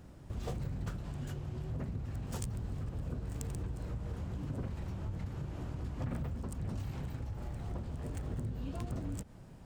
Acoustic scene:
bus